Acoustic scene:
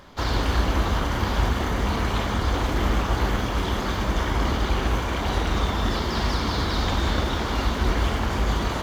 park